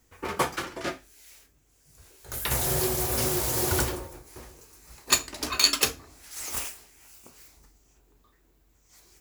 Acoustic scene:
kitchen